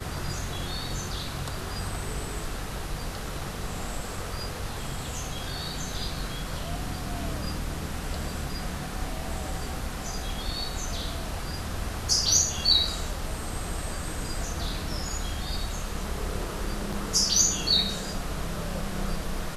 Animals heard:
Orange-billed Nightingale-Thrush